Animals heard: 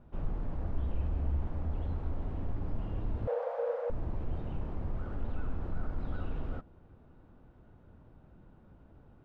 American Crow, Red-eyed Vireo